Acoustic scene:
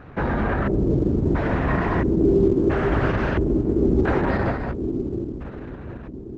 subway station